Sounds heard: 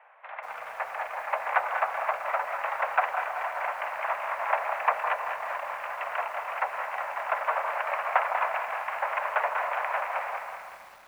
rain, water